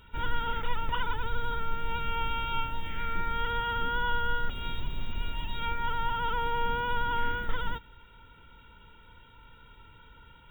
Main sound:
mosquito